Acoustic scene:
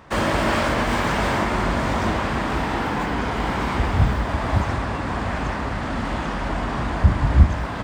street